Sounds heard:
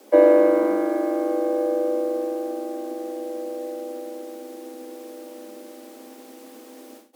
guitar, plucked string instrument, musical instrument, music